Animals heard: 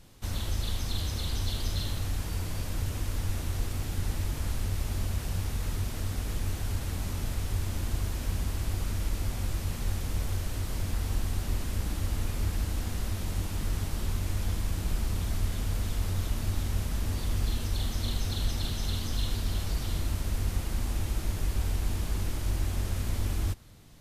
Black-throated Green Warbler, Ovenbird